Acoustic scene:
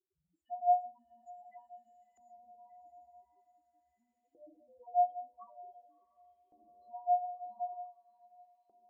subway station